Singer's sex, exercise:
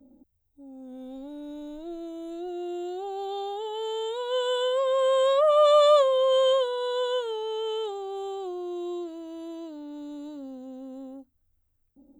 female, scales